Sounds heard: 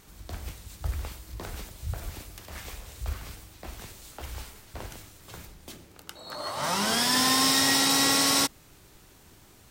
footsteps, vacuum cleaner